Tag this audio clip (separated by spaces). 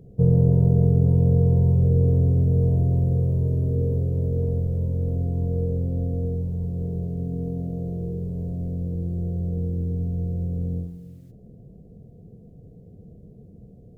Ambiance Piano Soundtrack